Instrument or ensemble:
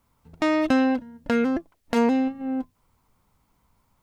acoustic guitar